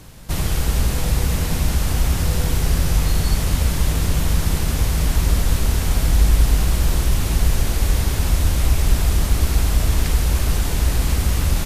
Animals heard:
Black-throated Green Warbler